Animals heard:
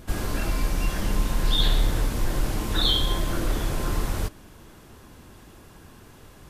Blue-headed Vireo, Hermit Thrush